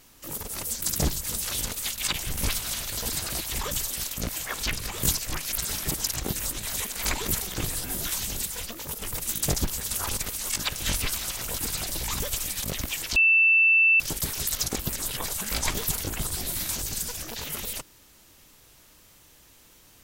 Light Electricity crackling
Another electricity crackling sound. Inspired again from Naruto anime and the sound of chidori.
Made by mouth :D
chidori, crackling, electric, electrical, lightning, sparks